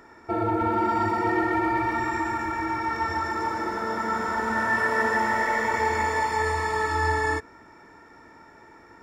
An odd soundscape done with MetaSynth.
ambient, drone, evolving, metasynth, soundscape